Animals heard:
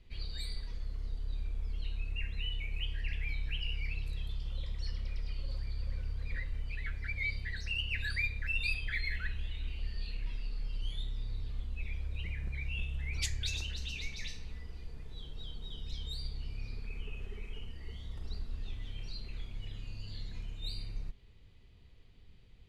Hawaii Creeper, Iiwi, Red-billed Leiothrix